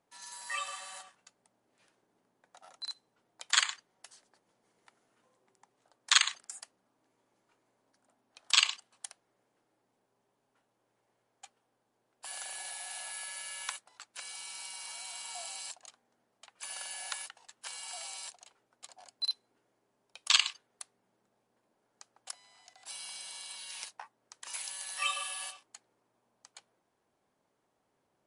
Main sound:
beep or bleep